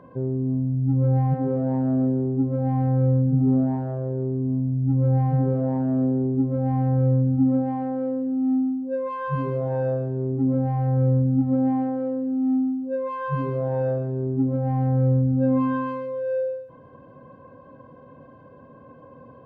Recurving Filter Arp
ambient, Blofeld, drone, eerie, evolving, experimental, pad, soundscape, space, wave, waves